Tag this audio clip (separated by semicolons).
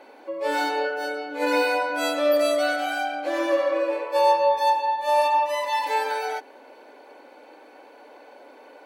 Baroque; Reverb; Violin; Prelude